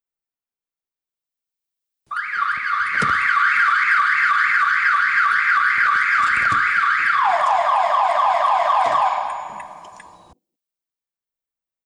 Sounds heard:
alarm